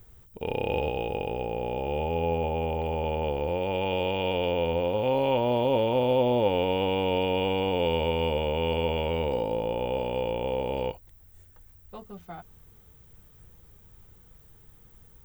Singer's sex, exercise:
male, arpeggios